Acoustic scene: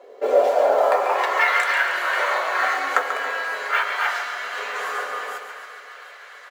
cafe